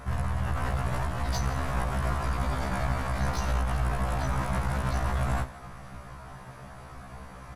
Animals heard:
Red-winged Blackbird